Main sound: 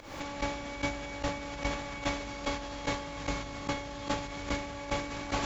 fan